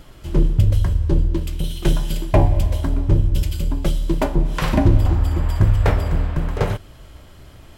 Loop Jungle War Drums 03
A music loop to be used in fast paced games with tons of action for creating an adrenaline rush and somewhat adaptive musical experience.
gamedev, videogame, war, battle, videogames, music